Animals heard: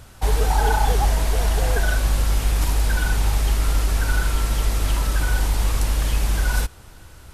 Red-fronted Tinkerbird